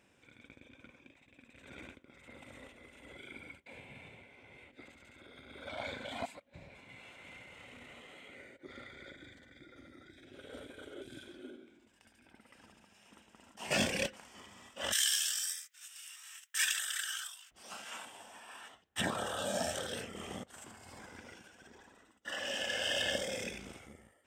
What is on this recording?
I am not looking to be credited at all it's just pure interest. I do this for fun. I did this with my mouth and pitched it down 3 semitones. No other effects were used.